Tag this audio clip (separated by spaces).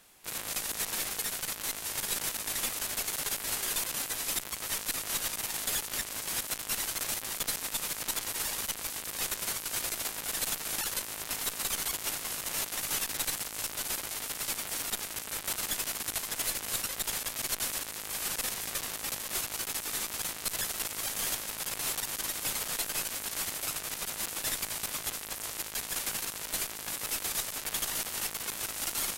3 nordlead